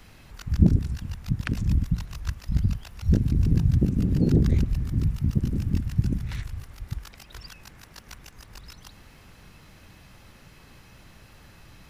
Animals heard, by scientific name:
Metrioptera brachyptera